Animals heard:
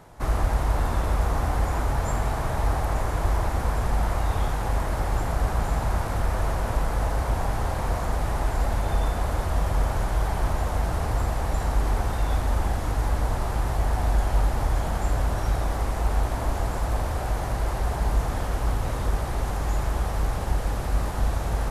Black-capped Chickadee, Blue Jay